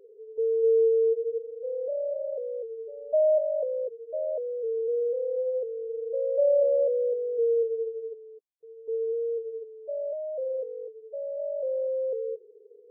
atlas3q-1osc-16bit
Sonification of collision display data from the CERN Large Hadron Collider. Sonification done by loading an image from the ATLAS live display and processing with a Max/MSP/Jitter patch. This is the oscillator bank channel of a three-channel rendering.
atlas, collider, data, experiment, hadron, large, lhc, oscillator, physics, proton, sonification